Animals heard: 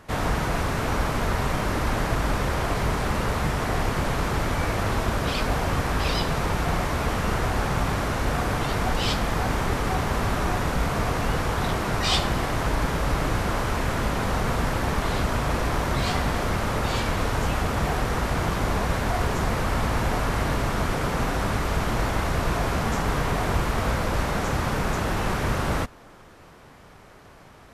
Bronze-winged Parrot